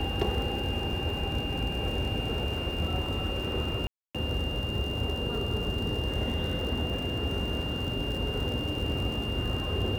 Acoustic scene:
subway station